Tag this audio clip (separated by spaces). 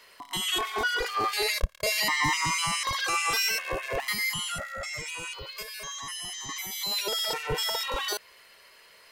broken digital glitch electric freaky sound-design strange noise futuristic abstract mechanical machine